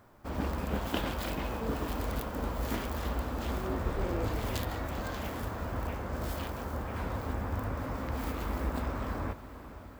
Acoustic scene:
residential area